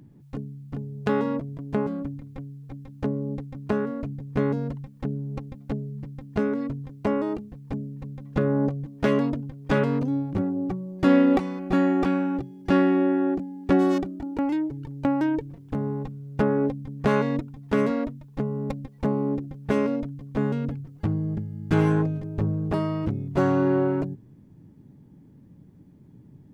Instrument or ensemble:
acoustic guitar